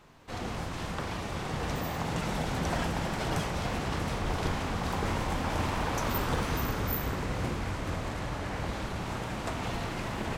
traffic light slow cobblestone intersection Oaxaca, Mexico
Mexico, light, traffic, intersection, slow, Oaxaca, cobblestone